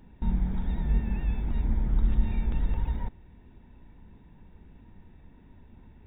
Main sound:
mosquito